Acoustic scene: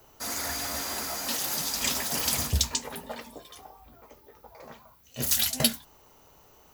restroom